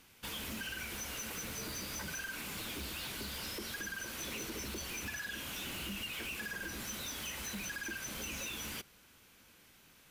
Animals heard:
Red-fronted Tinkerbird